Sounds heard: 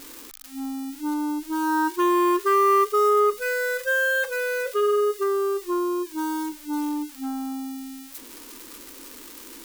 wind instrument and woodwind instrument, musical instrument, music